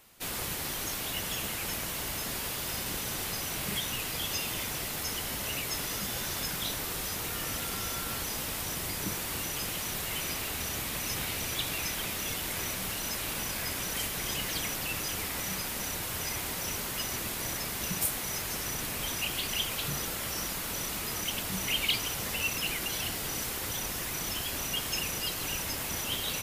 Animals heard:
Common Bulbul